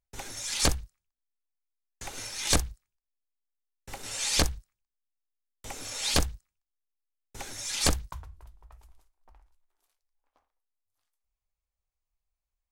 Guillotine patch(12Lrs,mltprcssng)
Sound design of the guillotine. Enjoy it. If it does not bother you, share links to your work where this sound was used.